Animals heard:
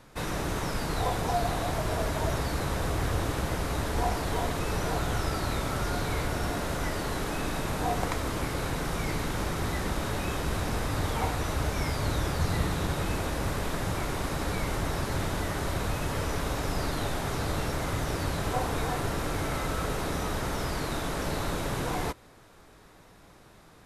Rufous-collared Sparrow